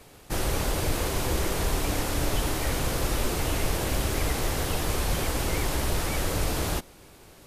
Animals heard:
American Robin